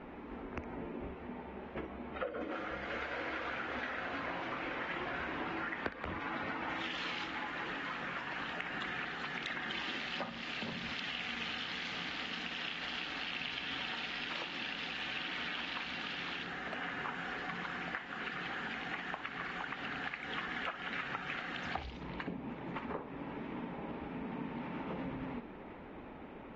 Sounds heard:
running water, toilet flushing